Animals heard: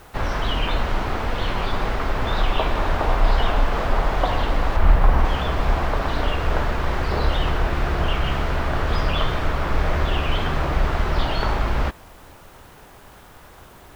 Red-eyed Vireo